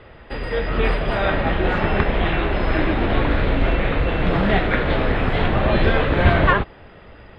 Covent Garden - Taxi Bike Bells